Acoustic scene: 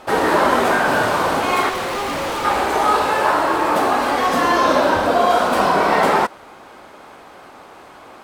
crowded indoor